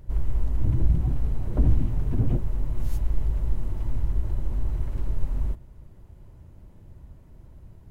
Inside driving car in rain city stop n go
Field recording from inside the car of me driving in the city on different types of road (cobblestone, asphalt), You can hear the blinker/indicator often, I had to stop and accelerate a few times.
car, city, driving, field, inside, noise, raining, street, traffic, windshield, wiper